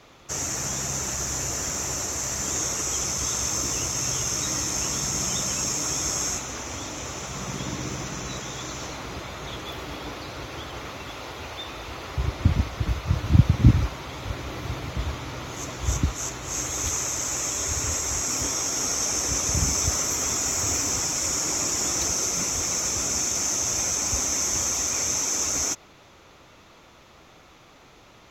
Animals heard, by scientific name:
Tibicina haematodes